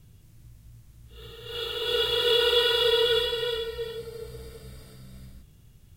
for dark ambience